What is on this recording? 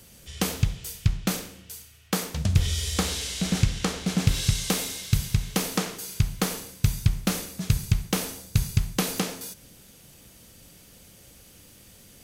Hard hitting rock drums 140 bpm.